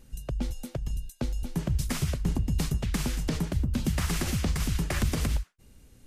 hip hop 8
sample sound loops
beat, dance, disko, Dj, hip, hop, lied, loop, rap, RB, sample, song, sound